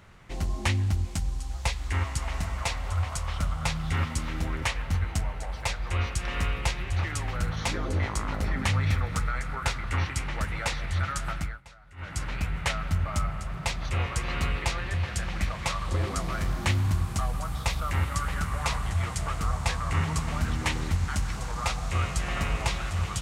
Welcome to sector 11
chillout, deep-into-perspectives, house, chill, downbeat, lounge